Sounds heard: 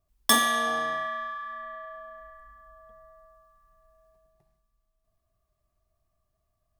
bell